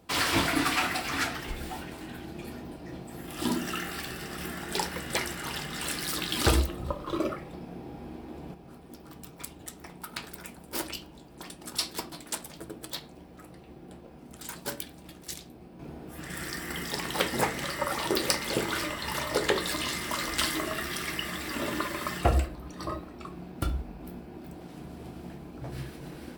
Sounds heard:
running water, toilet flushing